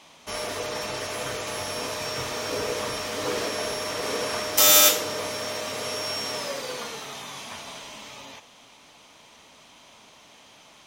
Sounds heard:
bell ringing, vacuum cleaner